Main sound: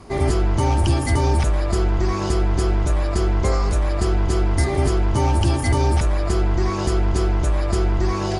singing